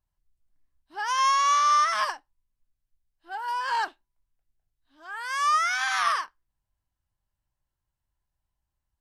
Power up yells
angry, battle, female, fight, grunt, lower, power, scream, up, yell